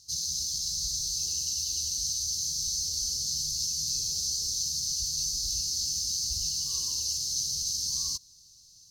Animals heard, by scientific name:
Psaltoda claripennis